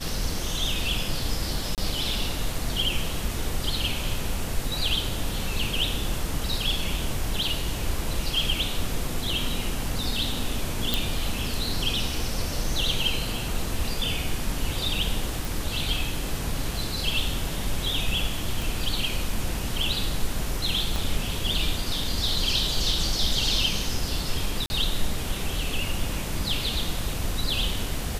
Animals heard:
Black-throated Blue Warbler, Ovenbird, Red-eyed Vireo